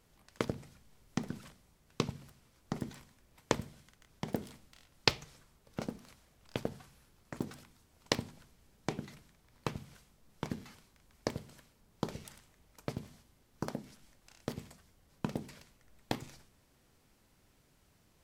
ceramic 17a boots walk
Walking on ceramic tiles: boots. Recorded with a ZOOM H2 in a bathroom of a house, normalized with Audacity.
footstep, footsteps, steps